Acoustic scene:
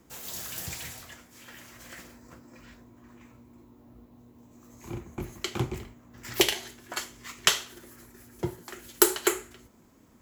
kitchen